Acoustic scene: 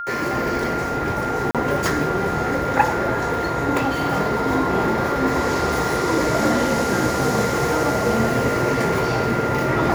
subway station